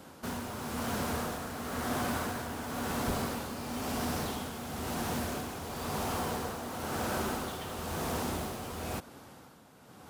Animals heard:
Blue-headed Vireo, Northern Parula, Red-winged Blackbird